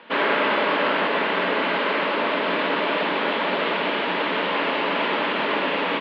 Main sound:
fan